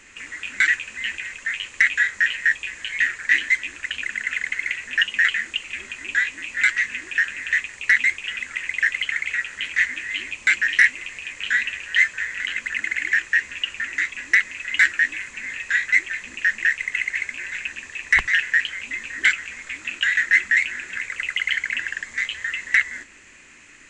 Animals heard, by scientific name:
Boana bischoffi, Leptodactylus latrans, Sphaenorhynchus surdus